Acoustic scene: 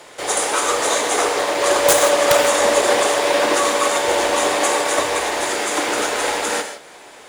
restroom